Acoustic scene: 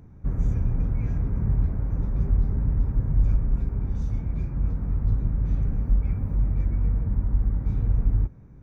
car